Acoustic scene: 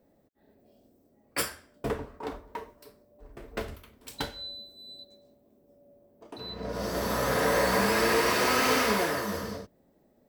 kitchen